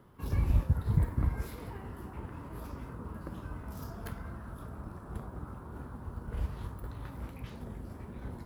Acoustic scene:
park